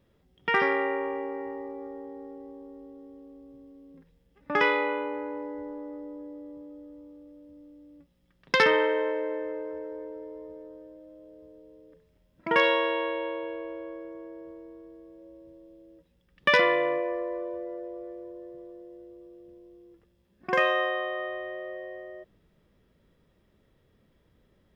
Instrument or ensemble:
electric guitar